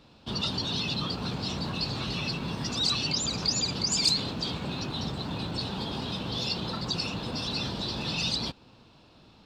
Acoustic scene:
park